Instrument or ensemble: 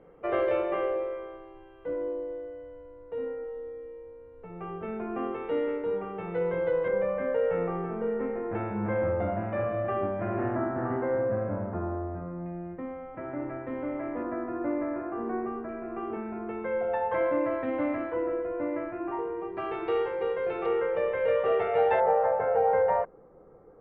solo piano